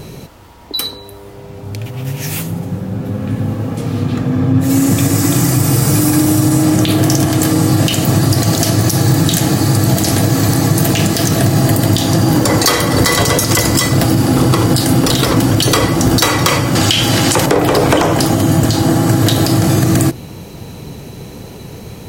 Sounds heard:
cutlery dishes, door open close, microwave, running water